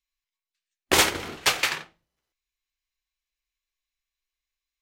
Sound of falling a ventilation crate, made by throwing down computer case cap :D Recorded on Blue Yeti.